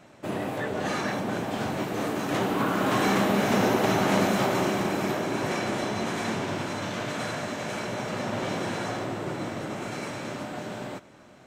The sounds of a roller coaster.
Achterbahn, amusement, atmosphere, coaster, environment, park, roller, themepark, thrill